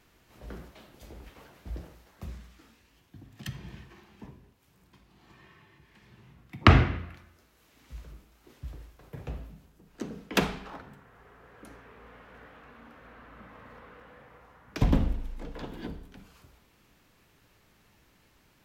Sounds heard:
footsteps, wardrobe drawer open close, window open close